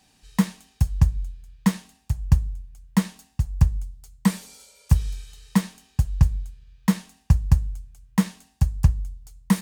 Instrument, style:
drum kit, rock